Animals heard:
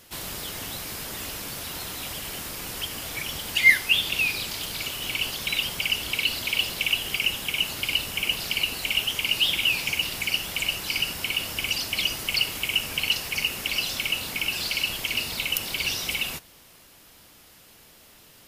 African Black-headed Oriole, Yellow-breasted Apalis